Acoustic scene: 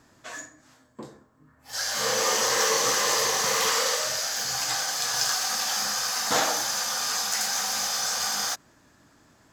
restroom